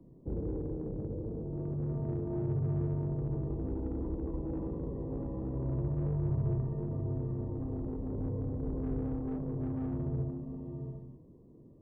suspense metallic underwater